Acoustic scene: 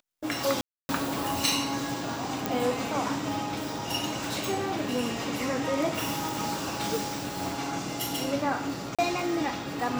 restaurant